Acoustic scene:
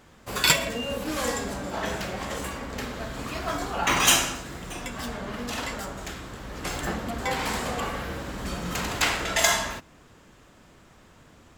restaurant